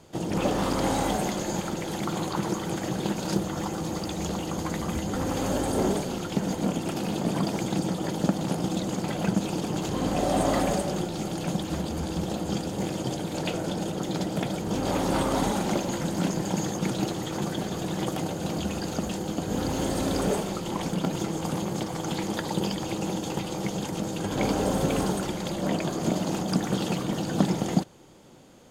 I placed the microphone against the bottom of a running dishwasher. The sound goes through a couple of stages. Mostly muffled wet sounds.
Recorded With Edirol R-1 & Sennheiser ME66.